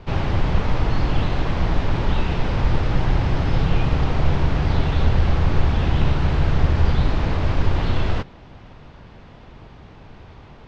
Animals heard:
Black-throated Green Warbler, Red-eyed Vireo